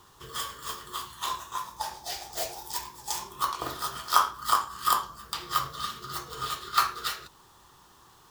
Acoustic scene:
restroom